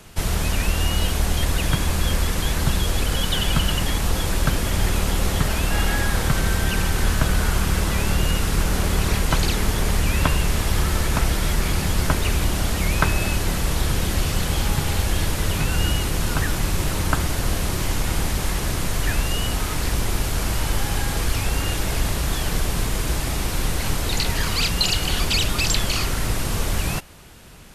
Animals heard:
Blue-naped Mousebird, Brubru, White-browed Sparrow-Weaver